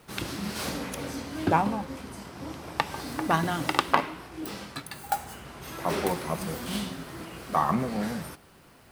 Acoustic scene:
restaurant